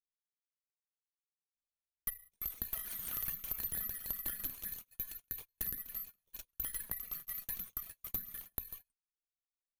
TEC9 Cart Montage
Lots of empty Rifle cartridges being dropped on concrete, originally used as SFX for spent cartridges dropping out a pair of machine guns. It's been sweetened up jangling a bunch of keys put low down in the mix to give it some extra zing.
shell, spent, case, casing, cartridge, rifle, empty, 9mm